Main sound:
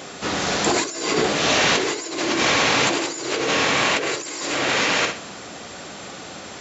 slide rail